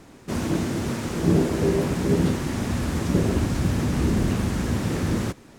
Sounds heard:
thunder, rain, thunderstorm, water